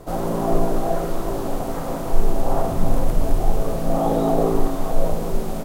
Sk 310308 3 plane wren woodpecker
A spring day in late March 2008 at Skipwith Common, Yorkshire, England. The sounds of a wren, a distant woodpecker, and general woodland sounds including a breeze in the trees.
ambience, atmosphere, bird, bird-song, field-recording